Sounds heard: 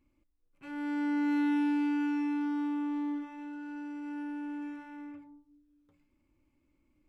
bowed string instrument, musical instrument, music